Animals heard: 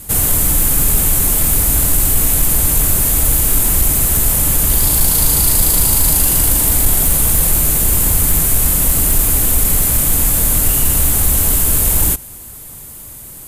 Red Squirrel